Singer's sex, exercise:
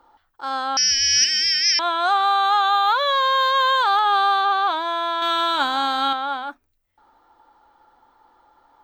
female, arpeggios